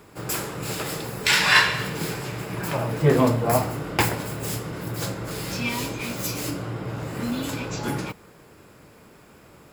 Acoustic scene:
elevator